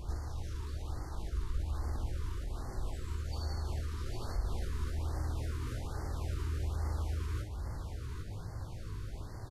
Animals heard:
Red-winged Blackbird, Yellow Warbler